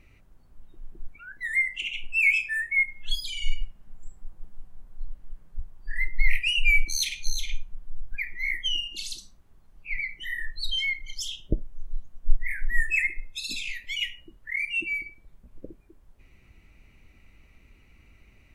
Field-recording of a blackbird in my garden in the morning. Recorded with a Zoom H5 and post-processed with Audacity.